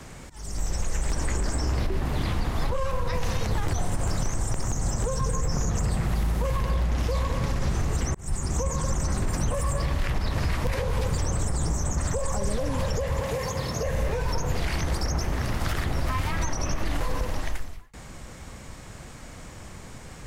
Gafarró Adrián, Lídia i Shelly
En aquest enregistrament s'escolta un gafarró. Que estava pujat a un arbre del parc de la Solidaritat, al Prat de Llobregat.
bird, deltasona, el-prat, field-recording, gafarro, park, serin, tree